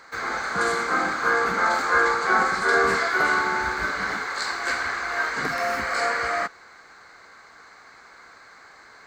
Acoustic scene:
cafe